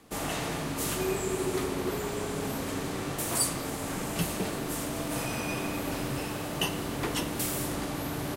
Usine-12-ambiance-machines
Sounds recorded a few years ago in Le Mans. Semi automated line for car parts production.
plant, factory